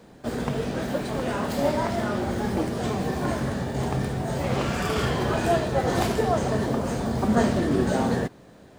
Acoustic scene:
crowded indoor